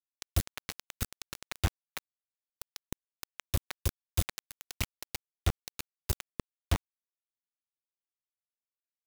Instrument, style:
drum kit, afrobeat